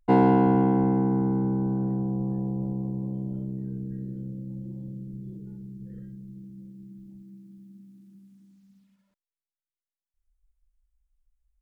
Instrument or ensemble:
harpsichord